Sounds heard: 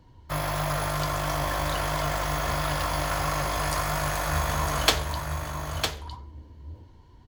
coffee machine